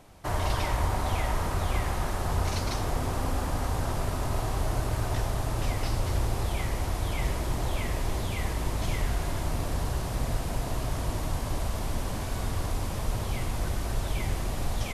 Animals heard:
Gray Catbird, Northern Cardinal